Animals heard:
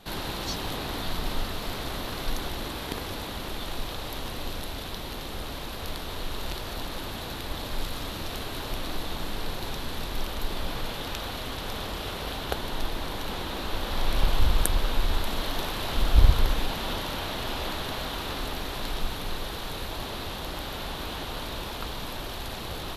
Hawaii Amakihi